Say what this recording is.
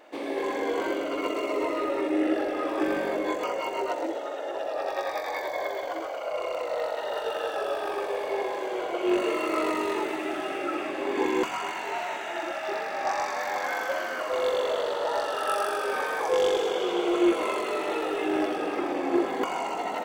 always falling
Always descending electronic glissando texture produced with Reaktor 5, Logic 8 and Spectron
electronic, fx, glissando, science-fiction, sound-art, texture, unreal